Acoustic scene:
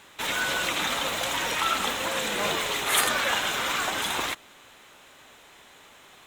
park